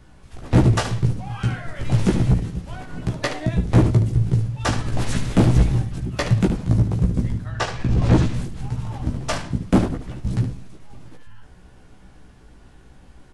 battle1-10sec
I created this short soundbyte with the assistance of three neighbours (voices) and assorted bits of kitchen equipment. My crude attempts at foley are probably pathetic to the more advanced, but I did my best.
The voices were recorded variously in several neighbours kitchens, (thanks to John, Chris, Jimmy)and the other sounds were recorded in various places around our house.
I was making battle sounds to go with a short contest video I was making for a special event celebrating the 1837 failed rebellion by Canadian Wm. Lyon McKenzie. It worked for my purposes. I only used bits of it to reinforce images. If it works for anyone here, that's awesome.
cannons, militia, guns, 1800s, galloping, shouting, horses, battle-sounds